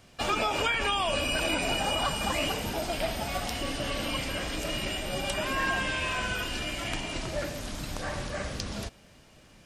Cyclists Protest in June 2014, Chile
bicycle, demonstration, political, protest, protest-march, shouting